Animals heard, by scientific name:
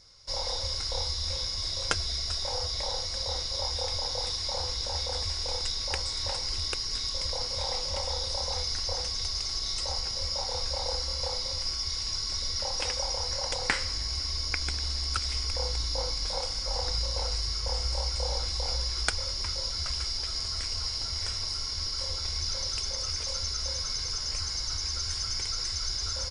Boana lundii, Dendropsophus cruzi